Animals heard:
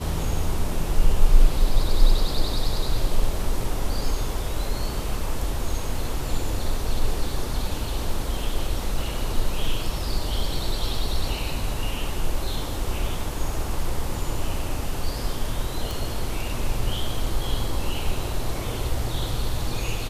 Brown Creeper, Eastern Wood pewee, Ovenbird, Pine Warbler, Scarlet Tanager